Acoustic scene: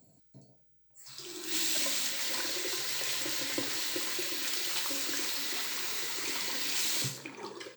restroom